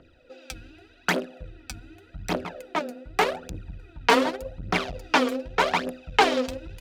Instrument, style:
drum kit, rock